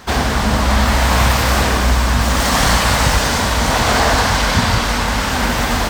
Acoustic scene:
street